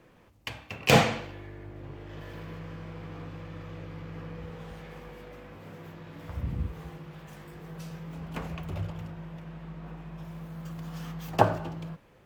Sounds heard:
footsteps, microwave